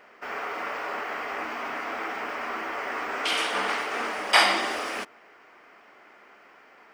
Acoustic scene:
elevator